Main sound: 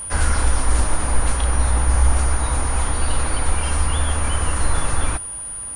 bird chirp